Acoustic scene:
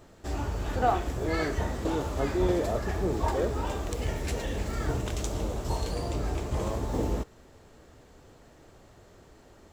crowded indoor